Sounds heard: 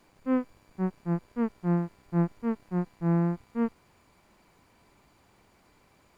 musical instrument, music